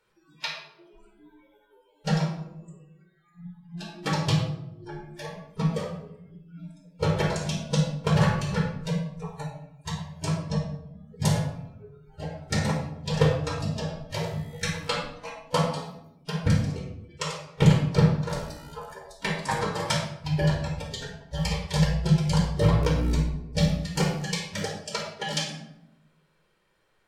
here's some popcorn popping in a microwave. for reasons I cannot control, there is background noise.